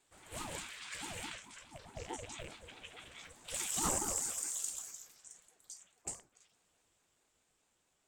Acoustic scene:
restroom